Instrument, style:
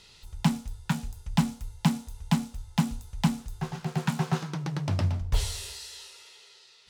drum kit, punk